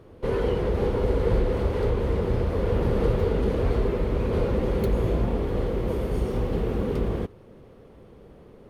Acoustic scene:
subway